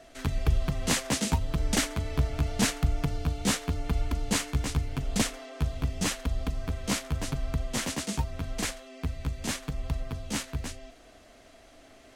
Cazanova Squirt
Cazanova is squirting in all directions, what could I do? Garageband mix
ambient, dance, electro, loop, music, romantic, soundtrack, space, synth, techno, trance